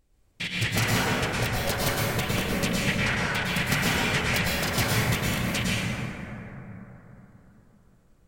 quick jabs and punch
26 27 Punch's its good for sprites movie and games good luck